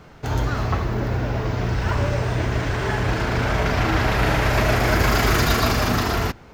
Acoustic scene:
residential area